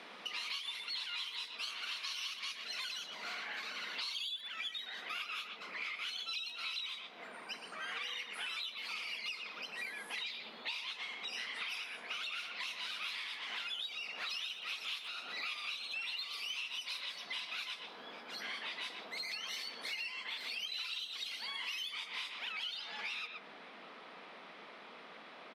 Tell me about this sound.
Parrots in tree
A flock of Australian parrots in a tree squawking.
birds, flock, parrots, squawking